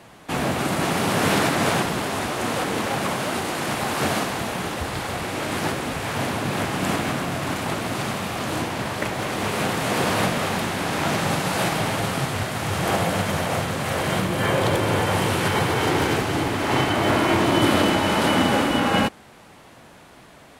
Playa Urbanova Avion El Altet
On the beach in Alicante near the airport.
Airplane, Ambience, Beach, Plane, Sea, Spain, Water, Waves